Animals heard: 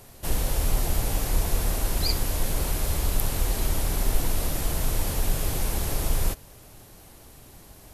Hawaii Amakihi